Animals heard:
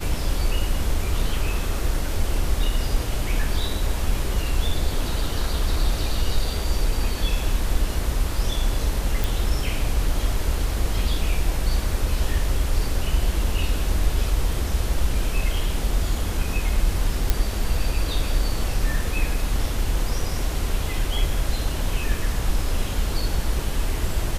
Black-throated Green Warbler, Ovenbird, Red-eyed Vireo